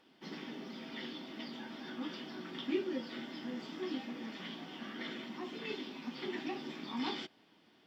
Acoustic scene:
park